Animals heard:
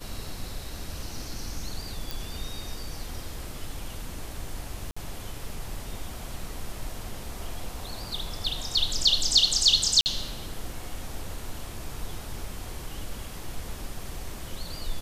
Black-throated Blue Warbler, Eastern Wood pewee, Ovenbird, Pine Warbler, Red-eyed Vireo, Yellow-rumped Warbler